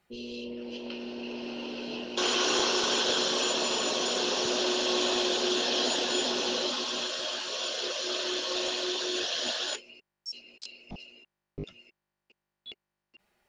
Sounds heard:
microwave, phone ringing, vacuum cleaner